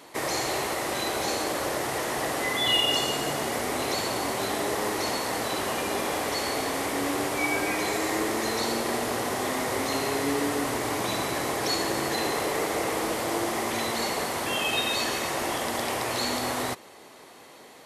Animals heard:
American Robin, Wood Thrush